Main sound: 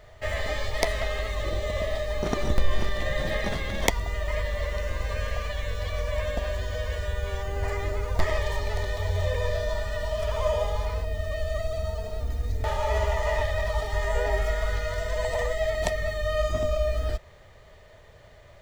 mosquito